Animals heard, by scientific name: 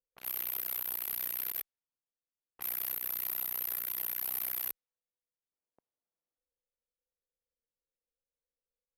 Tettigonia longispina